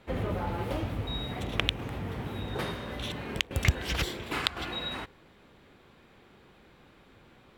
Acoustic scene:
subway station